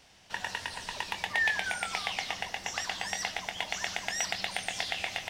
20060426.house.storks.01
White Storks in a nest, near a house in the marshes. Sennheiser ME62 into iRiver H120. Doñana National Park /sonido de cigüeñas anidando en una casa en las marismas
insects, nature, white-stork, field-recording, spring, donana, pond, birds, marshes